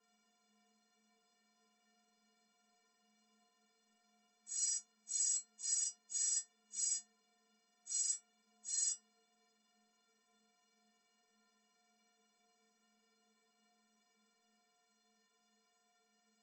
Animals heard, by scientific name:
Rhacocleis buchichii